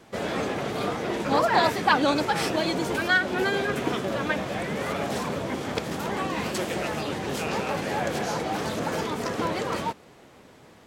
crowd ext large dense street before parade in crowd Montreal, Canada
before, Canada, crowd, dense, ext, large, Montreal, parade, street